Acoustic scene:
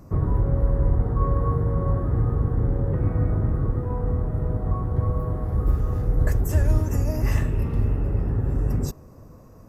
car